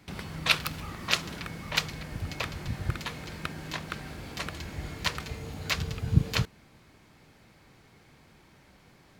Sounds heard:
wind